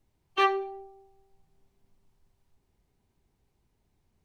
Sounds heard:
bowed string instrument, musical instrument, music